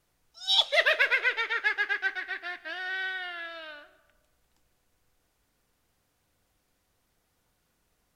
After making that mash up with analogchills scream i got bored and well decided to make a evil laughs pack. Seeing as the evil laughs department here is a touch to small.